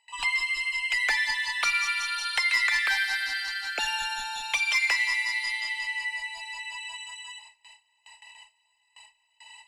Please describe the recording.
Micron Sounds Pack
Acid Like Bass
Random Synthy Sounds . .and Chords
and Some Rhythms made on the Micron.
I'm Sorry. theres no better describtion. Im tired
acid, alesis, ambient, base, bass, beats, chords, electro, glitch, idm, kat, leftfield, micron, synth